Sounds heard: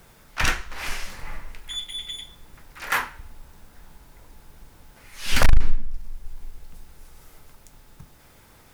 slam, alarm, door, domestic sounds and home sounds